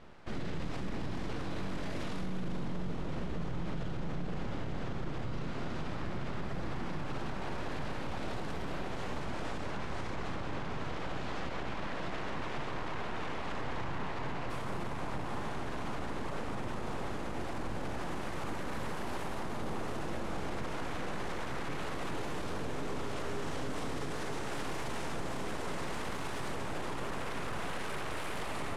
0319 Machine and traffic
Quiet machine, traffic and birds. And a motorbike.
20120620
birds, field-recording, korea, machine, motorbike, seoul, traffic